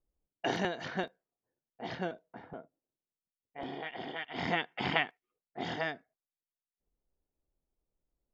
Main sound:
throat clearing